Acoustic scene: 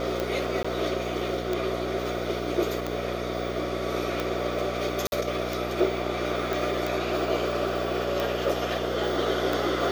bus